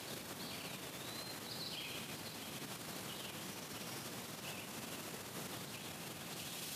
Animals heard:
Eastern Wood pewee, Red-eyed Vireo